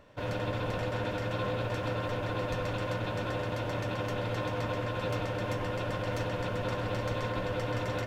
Small construction fan (LOOP) 20130424
A small (noisy) construction fan placed in my basement recorded with a Zoom H2. The recording is cut so you are able to loop it.